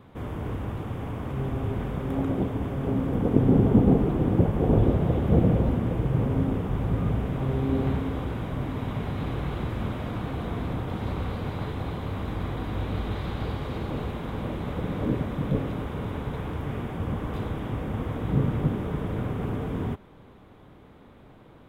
Quiet rumbling of thunder in Blackheath London. Recorded in stereo with an Edirol R1 using the internal mic.